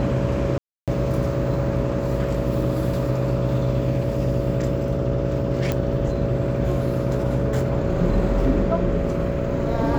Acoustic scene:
street